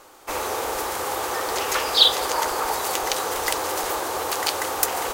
A Magpie around the birdfieding in the winter.
Mikrophones 2 OM1(line-audio)
Wind protect Röde WS8